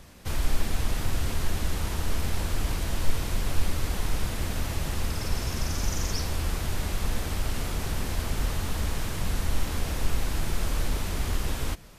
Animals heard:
Northern Parula